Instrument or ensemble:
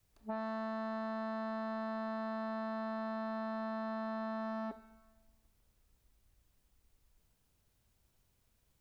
accordion